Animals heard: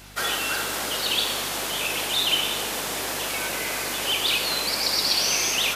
American Crow, Black-throated Blue Warbler, Red-eyed Vireo, Wood Thrush